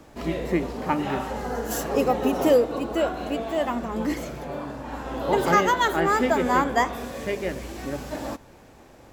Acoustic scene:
cafe